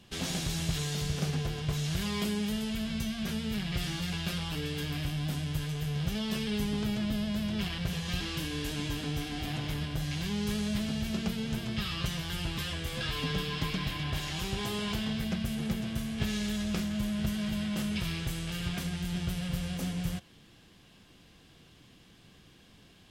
Sustain Guitar Jam no pick
one handed guitar sustain and feedback
Guitar, sustain